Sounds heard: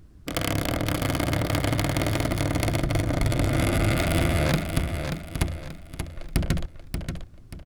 squeak